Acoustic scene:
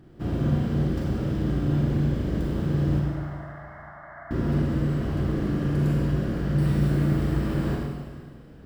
subway